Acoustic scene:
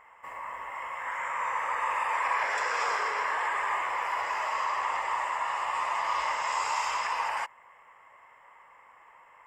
street